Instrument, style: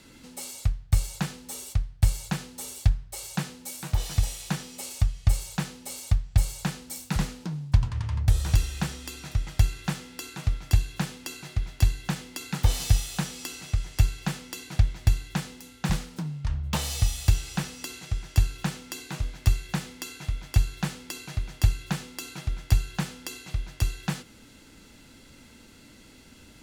drum kit, jazz